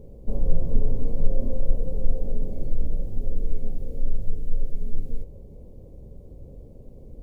A creepy sound I made with Audacity
creepy, eerie, spooky